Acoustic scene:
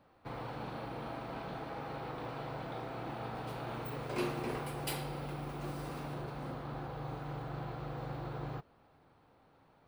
elevator